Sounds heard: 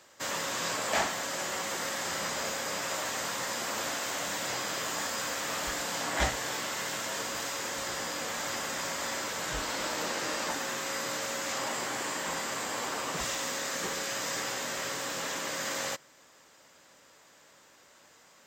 vacuum cleaner